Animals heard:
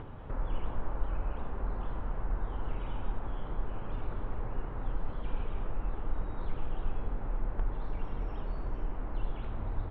Black-capped Chickadee, Black-throated Green Warbler, Red-eyed Vireo